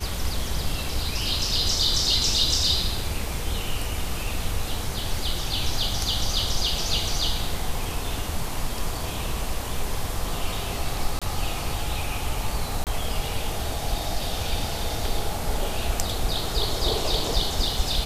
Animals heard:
American Robin, Eastern Wood pewee, Great Crested Flycatcher, Ovenbird, Red-eyed Vireo